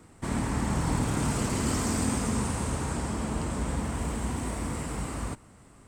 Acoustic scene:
street